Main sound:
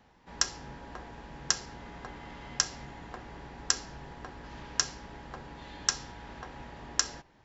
valve